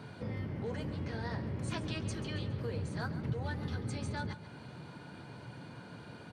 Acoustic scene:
car